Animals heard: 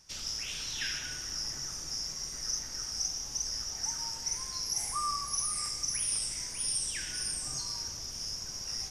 Gray Antbird, Screaming Piha, Thrush-like Wren